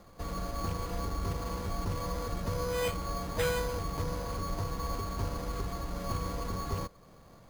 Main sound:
slide rail